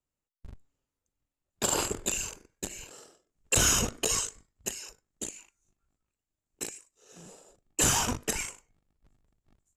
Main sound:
cough